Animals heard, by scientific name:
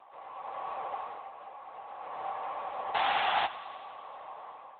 Acrometopa servillea